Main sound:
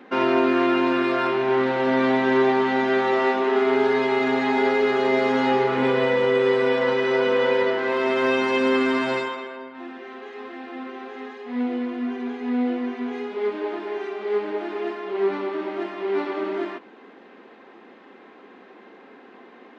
violin